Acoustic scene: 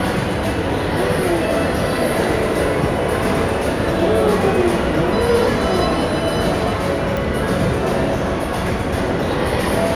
crowded indoor